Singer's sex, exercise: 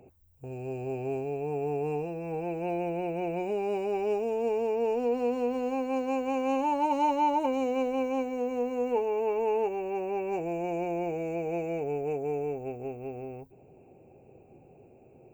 male, scales